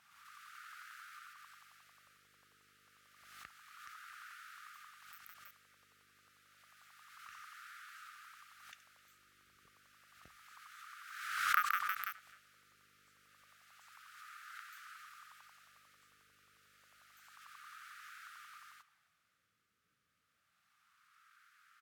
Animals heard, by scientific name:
Poecilimon propinquus